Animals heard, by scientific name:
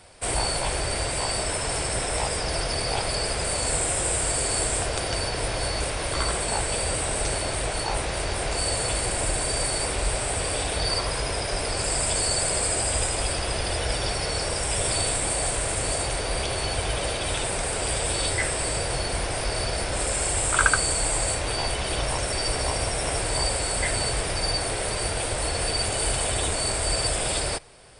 Dendropsophus elegans, Phyllomedusa distincta